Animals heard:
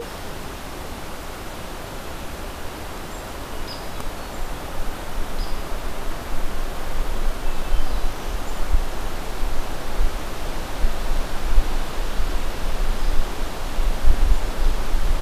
Black-throated Blue Warbler, Hairy Woodpecker